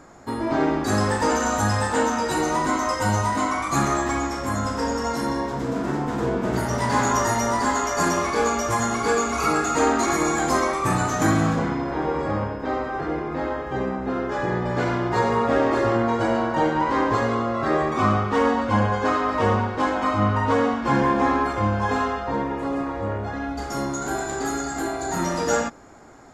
Orchestrion - I Can't Give You Anything
Orchestrion from "Imhof and Mukle 1895, Vöhrenbach, Black-Forest, Germany plays "I Can't Give You Anything But Love" by Jimmy McHugh.
Recorded in the "Deutsches Musikautomatenmuseum Bruchsal"
Recording: Tascam HD-P2 and BEYERDYNAMIC MCE82;